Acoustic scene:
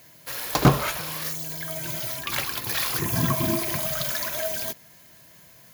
kitchen